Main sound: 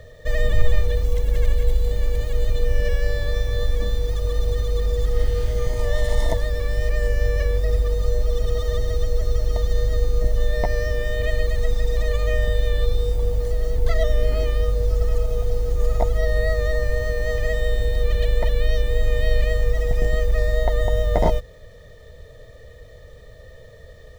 mosquito